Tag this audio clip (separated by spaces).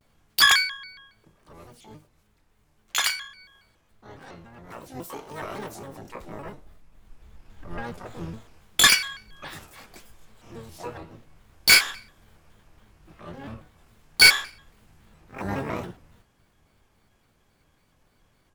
ansto glass en clink bier chink flaschen glasses beer prosten cheers prost klirr